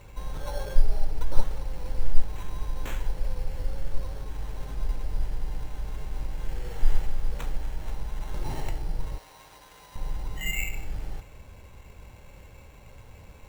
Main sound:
mosquito